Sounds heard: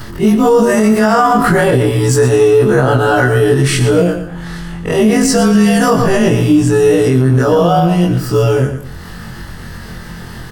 singing, human voice